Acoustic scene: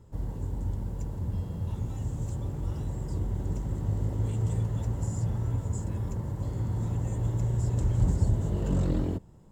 car